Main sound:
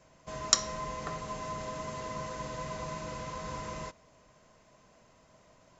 valve